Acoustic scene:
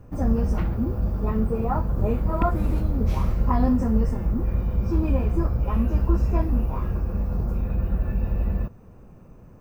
bus